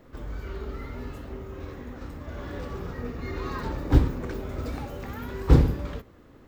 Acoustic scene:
residential area